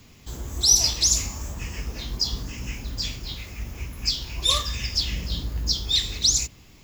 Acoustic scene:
park